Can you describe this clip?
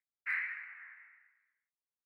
A single gunshot, made in LMMS (adding FX).
firing, shoot, attack, bullet, warfare, live-fire, fire, war, military, fps, pistol, shooting, shooter, shot, reload, rifle, weapon, army, gunshot, projectile, sniper, gun, soldier